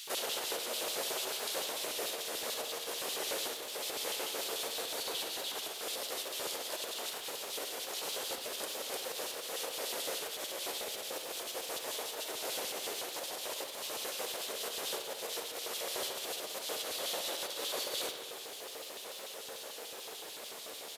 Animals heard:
Ovenbird